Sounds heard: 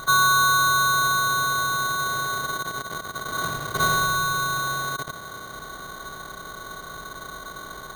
keyboard (musical), musical instrument, music